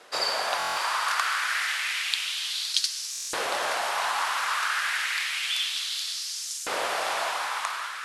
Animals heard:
Blue-headed Vireo, Winter Wren